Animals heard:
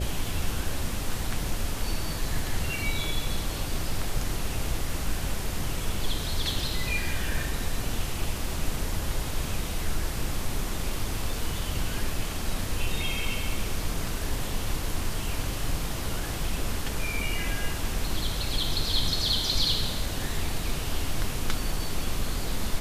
Black-throated Green Warbler, Ovenbird, Red-eyed Vireo, Wood Thrush, Yellow-rumped Warbler